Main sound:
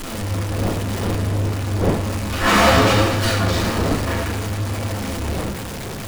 insect buzz